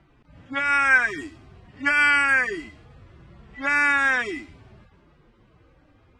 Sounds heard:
cheering, human group actions